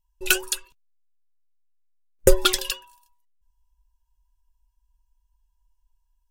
Metal water bottle - hit with finger
Hitting a metal water bottle with my index finger.
Recorded with a RØDE NT3.